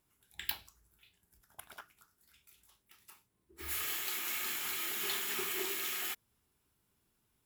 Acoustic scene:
restroom